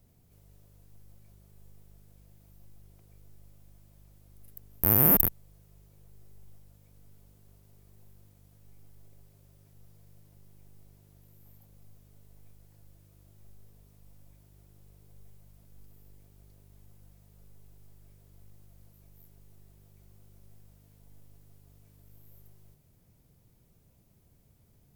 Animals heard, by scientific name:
Poecilimon lodosi